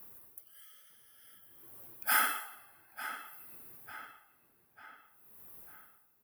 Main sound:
sigh